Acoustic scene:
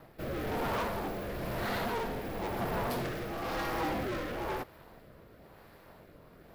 cafe